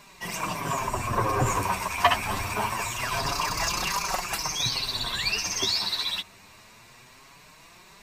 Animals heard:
Hunter's Cisticola